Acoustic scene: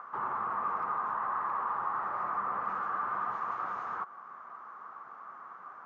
car